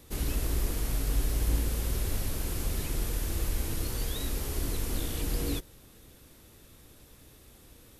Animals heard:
Eurasian Skylark, Hawaii Amakihi